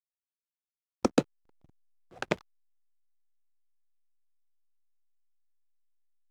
Opening Case
Opening a gun box.
Recorded with a Samson M10 Microphone through a MobilePre USB Preamp|audio interface, by M-AUDIO.
box, case, gun